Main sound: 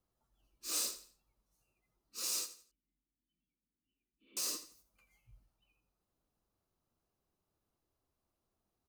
sniff